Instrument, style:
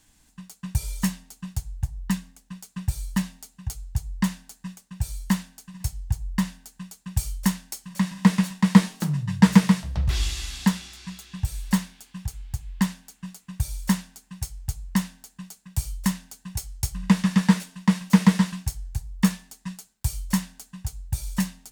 drum kit, funk